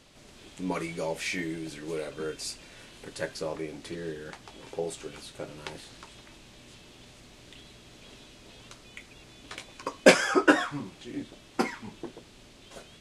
Sound of a person eating with their mouth open in an office environment. Speech has been removed.